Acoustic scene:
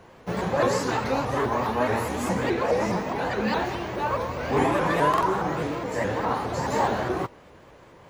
crowded indoor